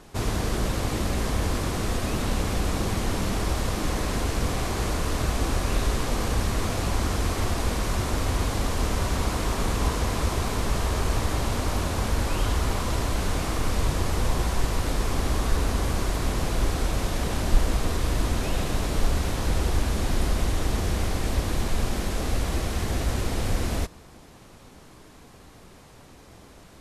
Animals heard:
Great Crested Flycatcher